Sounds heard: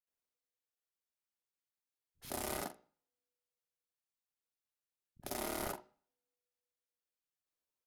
drill, power tool, tools